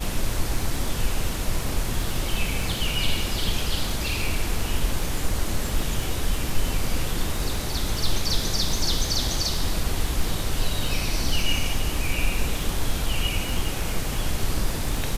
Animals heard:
American Robin, Black-throated Blue Warbler, Ovenbird, Red-eyed Vireo, Veery